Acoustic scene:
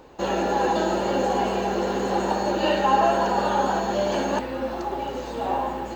cafe